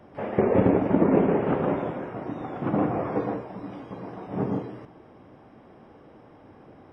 Noise of thunder. The storm is coming.
field-recording, lightning, storm, thunder, thunder-storm, thunderstorm